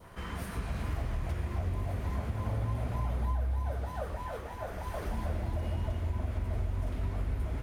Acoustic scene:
bus